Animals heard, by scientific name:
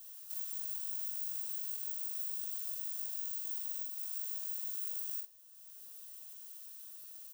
Poecilimon zwicki